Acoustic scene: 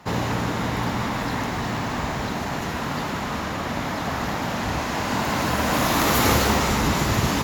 street